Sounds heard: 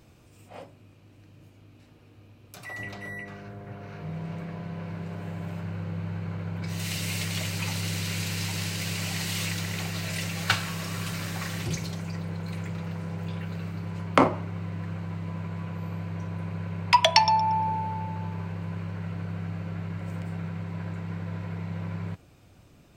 cutlery dishes, microwave, phone ringing, running water